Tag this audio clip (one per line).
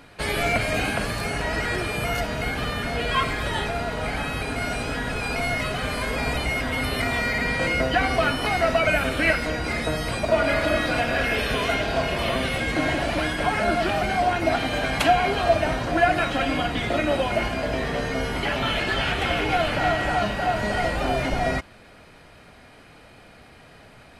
Traffic
London
Public